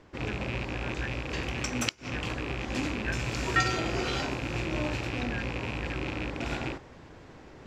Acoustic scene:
restaurant